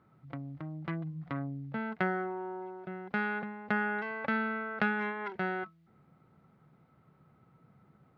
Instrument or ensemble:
acoustic guitar